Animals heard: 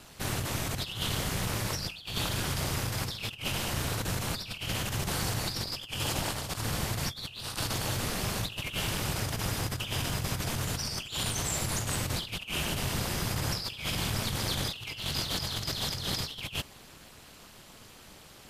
Blackburnian Warbler, Dark-eyed Junco, Ovenbird, Red-eyed Vireo